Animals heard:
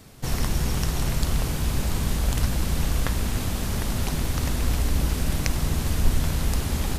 Winter Wren